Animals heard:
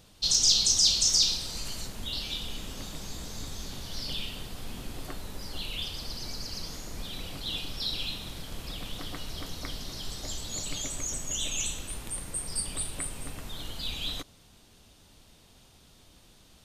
Black-and-white Warbler, Black-throated Blue Warbler, Blackpoll Warbler, Ovenbird, Red-eyed Vireo